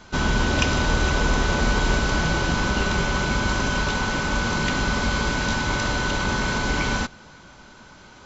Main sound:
pump